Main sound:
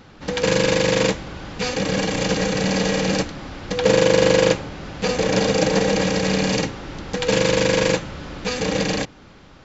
slide rail